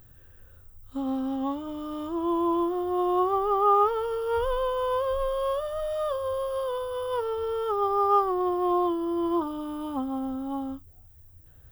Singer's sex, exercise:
female, scales